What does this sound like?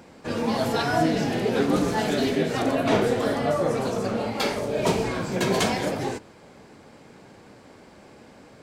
danish crowd
Plenty of people talking in danish with no other major noises. Build-in microphones ZOOM H2 recorder.
chat, crowd, danish, danske, field-recording, people, restaurant, talk